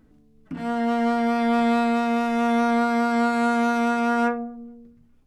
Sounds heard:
bowed string instrument, musical instrument, music